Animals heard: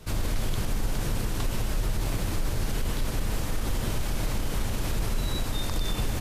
Black-capped Chickadee